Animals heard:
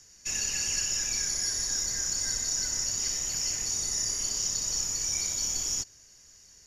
Buff-breasted Wren, Buff-throated Woodcreeper, Goeldi's Antbird, Spot-winged Antshrike, Striped Woodcreeper